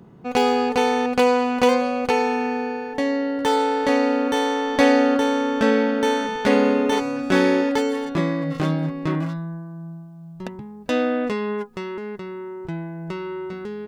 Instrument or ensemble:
acoustic guitar